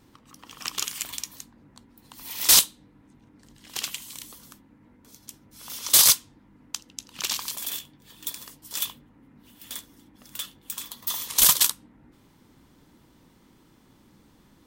Tape Measure Sounds
spring, Measure, flick, Tape, metalic, crash, smack